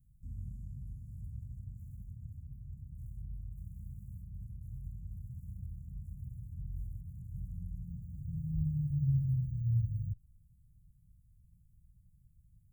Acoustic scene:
street